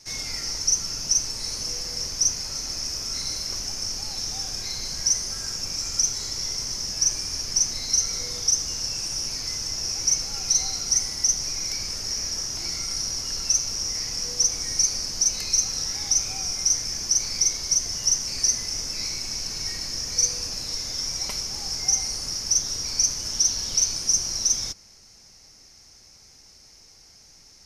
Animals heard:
Collared Trogon, Dusky-capped Greenlet, Hauxwell's Thrush, Ruddy Pigeon, unidentified bird